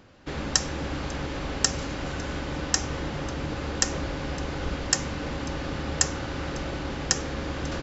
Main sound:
valve